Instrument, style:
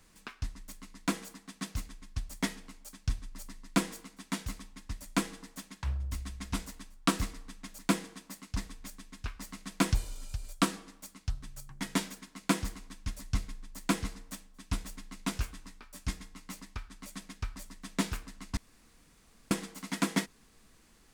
drum kit, rock